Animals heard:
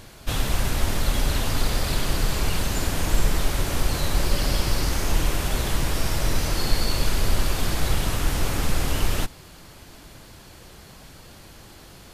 Black-throated Blue Warbler, Black-throated Green Warbler, Blackburnian Warbler, Pine Warbler